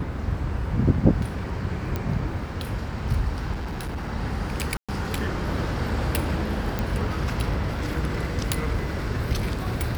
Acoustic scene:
street